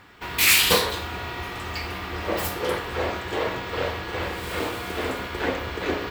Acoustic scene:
restroom